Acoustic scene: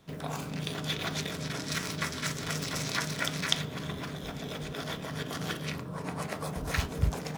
restroom